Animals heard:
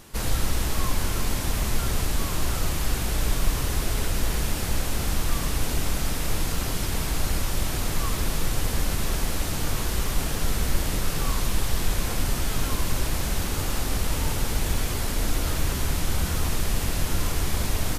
American Herring Gull